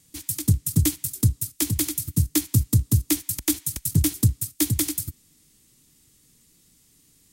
Drum 'n Bass Loop 160BPM
A nice simple DnB loop I made in FL Studio 12
You Don't have to, but its the most you could do :)
160-BPM, beat, breakbeat, drum, drum-and-bass, drum-loop, drums, loop